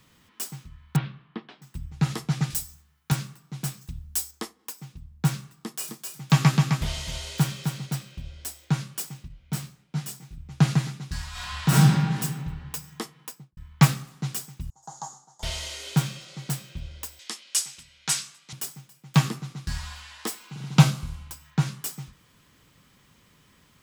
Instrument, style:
drum kit, funk